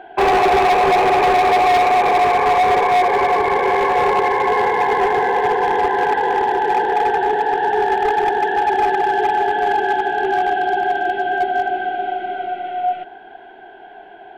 Space Sweep 05
This sample is part of the “Space Sweeps” sample pack. It is a 1:16 minutes long space sweeping sound with frequency going from high till lower. Starts quite whistling and evolves from there to more layered. Created with the Windchimes Reaktor ensemble from the user library on the Native Instruments website. Afterwards pitch transposition & bending were applied, as well as convolution with airport sounds.